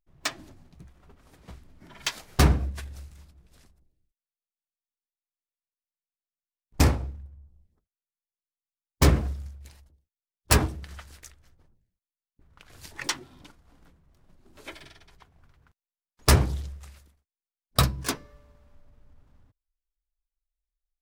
auto car pull up on gravel, door open close, trunk open close various
auto, car, pull, trunk